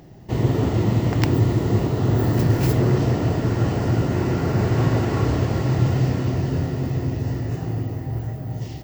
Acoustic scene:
elevator